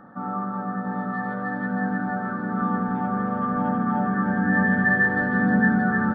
One in a small series of chords and notes from a digital synthesizer patch I made. A little creepy perhaps with some subtle movement to keep things interesting.